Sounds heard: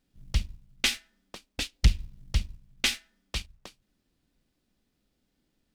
drum, drum kit, percussion, musical instrument, music